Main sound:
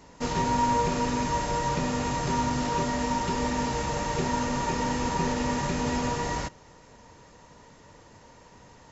slide rail